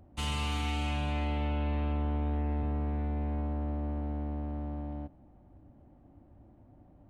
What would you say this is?
Guitar power chord + bass + kick + cymbal hit